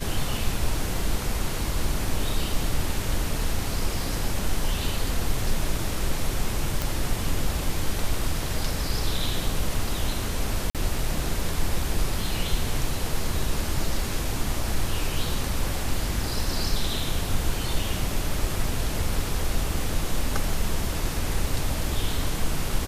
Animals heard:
Mourning Warbler, Red-eyed Vireo